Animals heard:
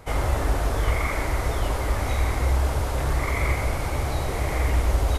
American Robin, unidentified bird